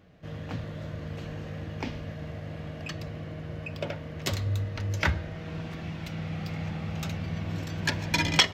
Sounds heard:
cutlery dishes, footsteps, microwave